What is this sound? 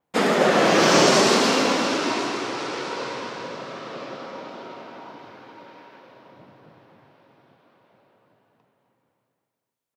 Recorded at Birmingham Airport on a very windy day.